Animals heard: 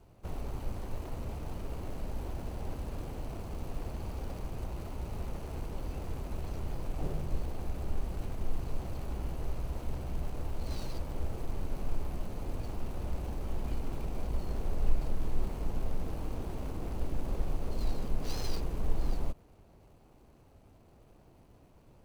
Hawaii Amakihi, Warbling White-eye